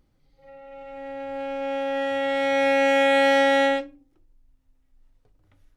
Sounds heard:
bowed string instrument, musical instrument, music